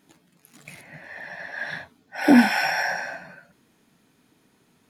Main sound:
sigh